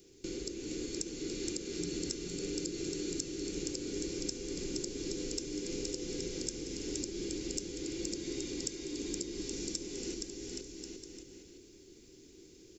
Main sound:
valve